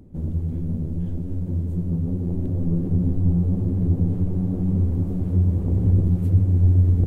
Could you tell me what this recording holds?
Booming sound created via an avalanche on Kelso Dunes.